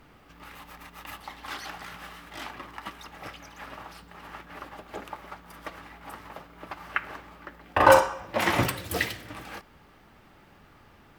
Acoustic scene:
kitchen